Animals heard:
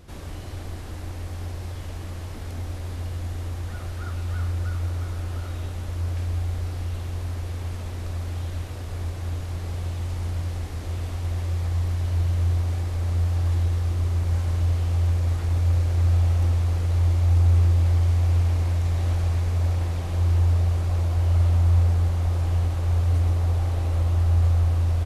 American Crow